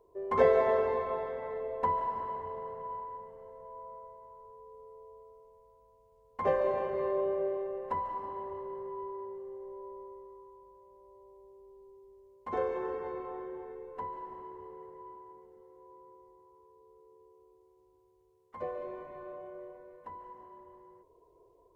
Title: Dispair
Genre: Piano, Emotional, Despair
I tried to make despair music and do minimalistic things, I'm using FL Studio with free VST & Sample Packs